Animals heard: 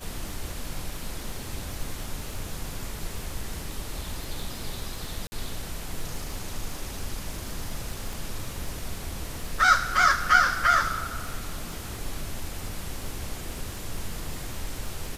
American Crow, Ovenbird, Red Squirrel